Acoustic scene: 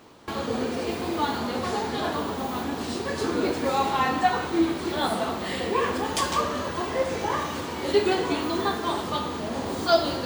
cafe